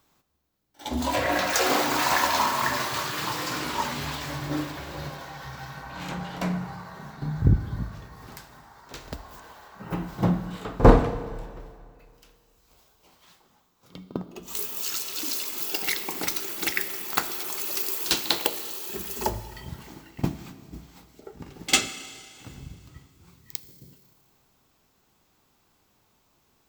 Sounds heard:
door open close, footsteps, running water, toilet flushing